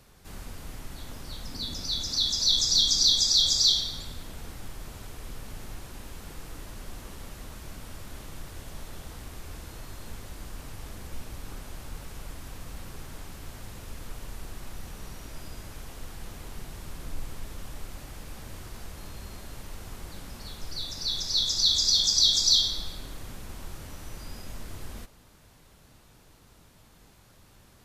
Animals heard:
Black-throated Green Warbler, Ovenbird